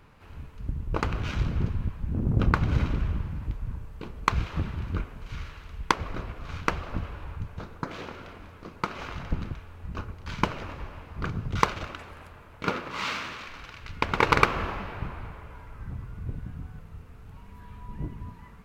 Recorded on November 5th (or thereabouts) from an attic window in Burngreave in Sheffield (UK).